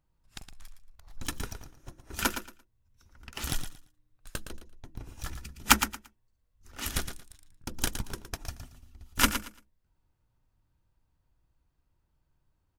cassette tape deck open, close +tape handling
cassette, close, deck, open, tape